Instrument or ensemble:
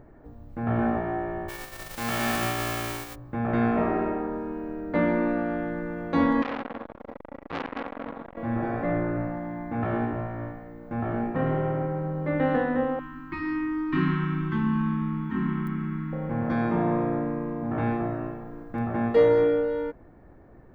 solo piano